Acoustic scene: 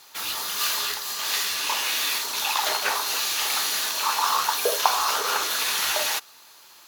restroom